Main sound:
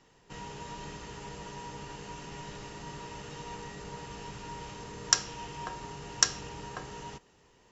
valve